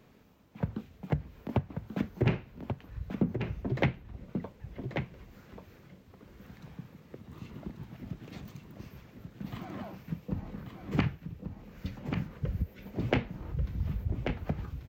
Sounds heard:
footsteps, wardrobe drawer open close